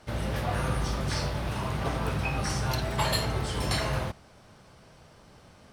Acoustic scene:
restaurant